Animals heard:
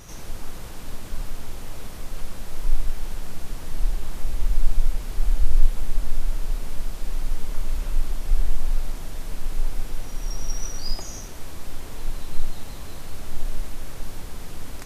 Black-throated Green Warbler, Yellow-rumped Warbler